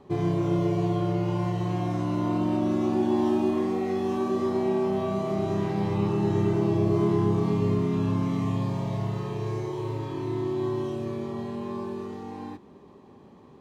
I used DAW Renoise to edit basic shepard tone and made this real. I hope You like it
analog, bass, distortion, electronic, hallucinogenic, infinite, oscillator, pitch, renoise, shepard, synth, ton, tone, up, wave